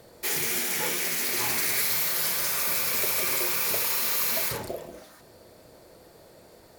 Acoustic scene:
restroom